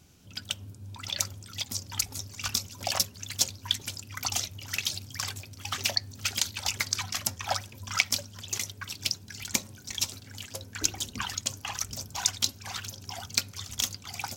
water splash
water, pour, splash, liquid, drops